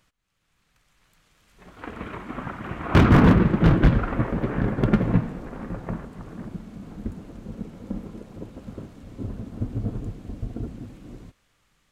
*Warning - This file contains high amplitude sounds - Please make sure playback volume is at a minimum before listening*
Samples of dramatic thunder crashes from a summer storm field recording.